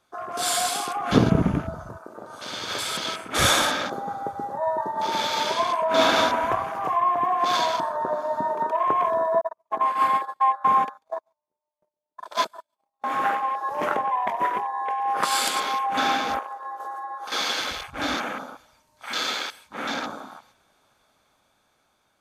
Walking On Snow
Last Night When I went Out For Photography, I Decided To Record The Sound Of My Foots When They Was Sinking In The Snow.
snow, breath, night, winter, sreet, walking